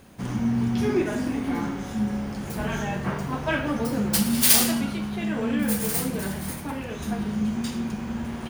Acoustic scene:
restaurant